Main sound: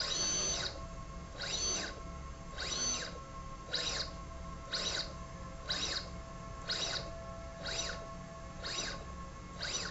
slide rail